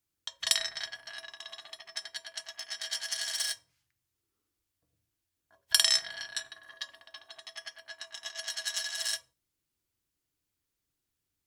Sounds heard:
coin (dropping), domestic sounds and home sounds